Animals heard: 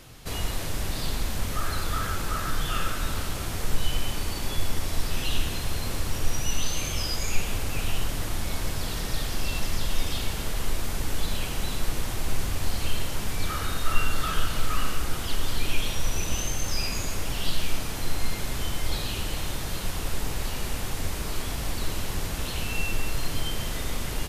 American Crow, Black-throated Green Warbler, Hermit Thrush, Ovenbird, Red-eyed Vireo, Scarlet Tanager